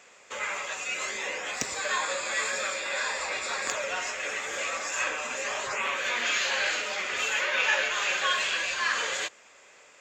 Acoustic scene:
crowded indoor